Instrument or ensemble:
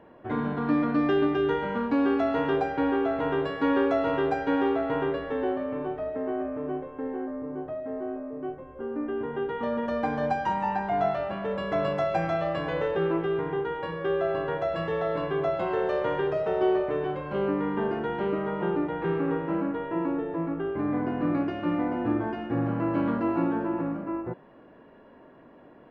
solo piano